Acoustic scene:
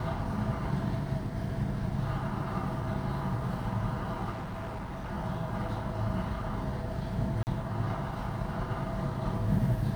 elevator